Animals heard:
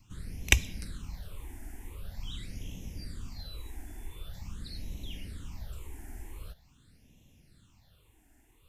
Black-capped Chickadee, Blue-headed Vireo